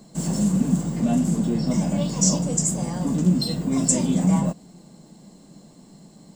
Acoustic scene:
bus